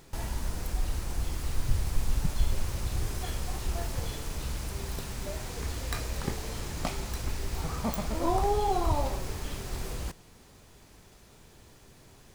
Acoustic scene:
park